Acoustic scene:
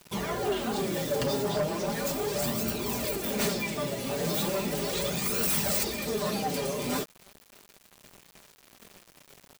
crowded indoor